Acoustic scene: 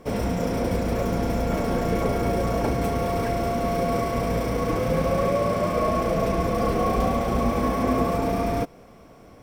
subway